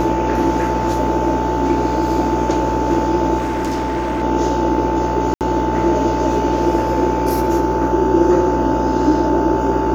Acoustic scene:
subway station